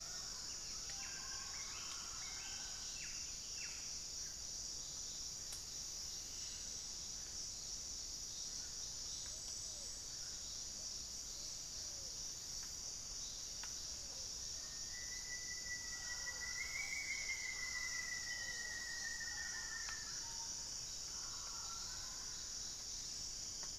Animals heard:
Barred Antshrike, Buff-breasted Wren, Gilded Barbet, Mealy Parrot, Plumbeous Pigeon, Pygmy Antwren, Rufous-fronted Antthrush, White-flanked Antwren